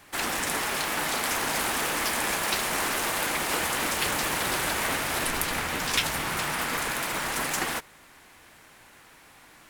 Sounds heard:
rain, water